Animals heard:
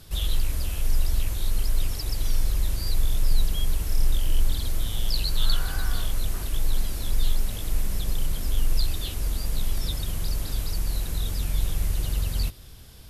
Eurasian Skylark, Hawaii Amakihi